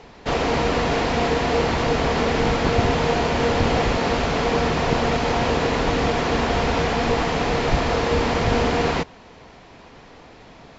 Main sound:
fan